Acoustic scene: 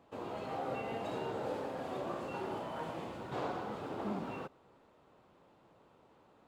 crowded indoor